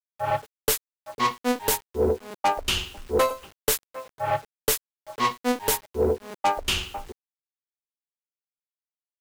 Massive Loop -32
Another weird experimental drumloop with a slight melodic touch created with Massive within Reaktor from Native Instruments. Mastered with several plugins within Wavelab.
120bpm, drumloop, loop, minimal